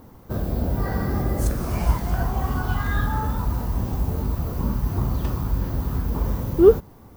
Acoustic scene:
residential area